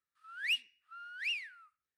for WIM
WIM wanted someone to post a sample of what a very beautiful woman would sound like... this is the first thing that came to mind.
human, whistle